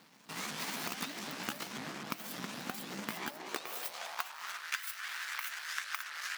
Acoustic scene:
restaurant